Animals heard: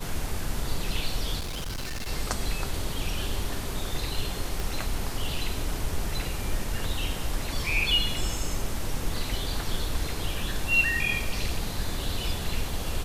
American Robin, Eastern Wood pewee, Mourning Warbler, Ovenbird, Wood Thrush